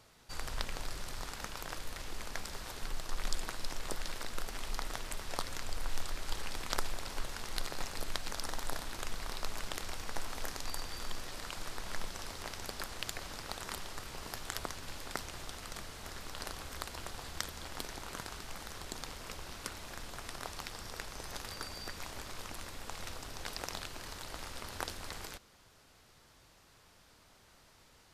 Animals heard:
Black-throated Green Warbler